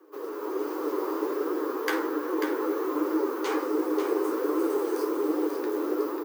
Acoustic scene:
residential area